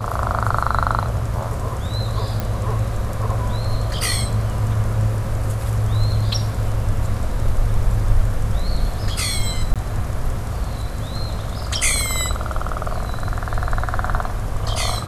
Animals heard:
Common Grackle, Eastern Phoebe, Red-winged Blackbird